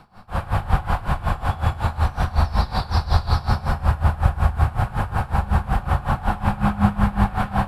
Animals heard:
Common Yellowthroat, Song Sparrow